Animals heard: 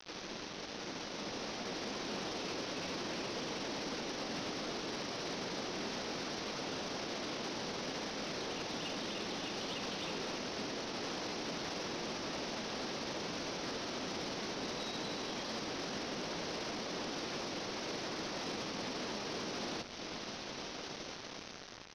Black-throated Green Warbler, Ovenbird